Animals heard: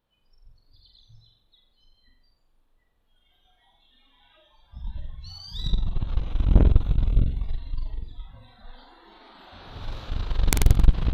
Eurasian Skylark, Hawaii Amakihi